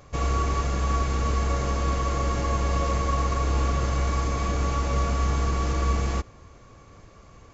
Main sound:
fan